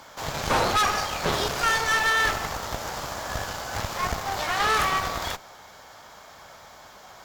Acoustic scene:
park